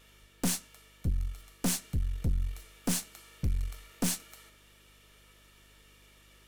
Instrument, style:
drum kit, rock